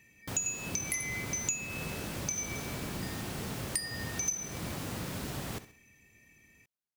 copper-chimes
A couple of minutes of small copper wind chimes, HQ, wind free.
windchimes, metal, chimes